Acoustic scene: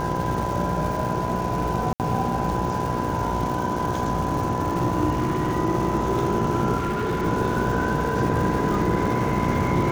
subway